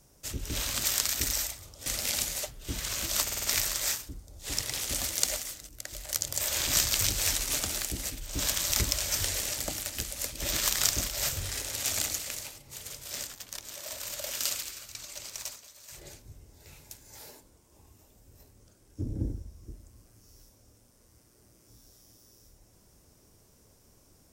This is a recording feet walking through dry leaves in the fall.